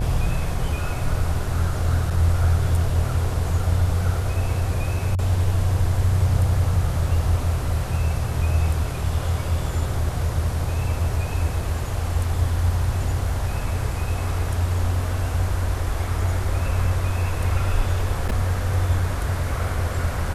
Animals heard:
American Crow, Tufted Titmouse